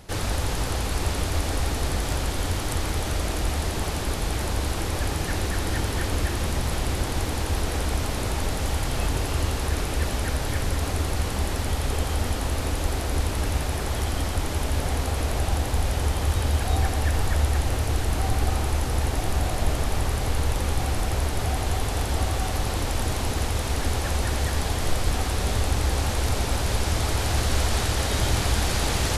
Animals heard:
American Robin